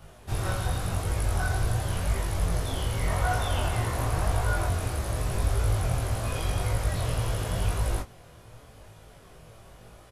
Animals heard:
Blue Jay, Canada Goose, Northern Cardinal